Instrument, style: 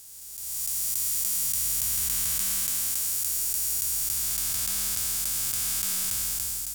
drum kit, rock